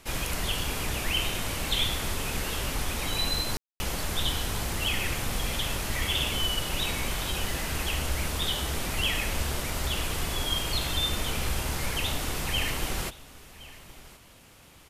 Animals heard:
American Robin, Hermit Thrush